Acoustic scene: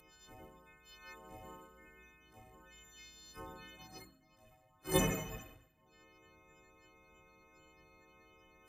restroom